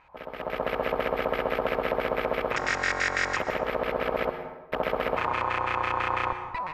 Box of nails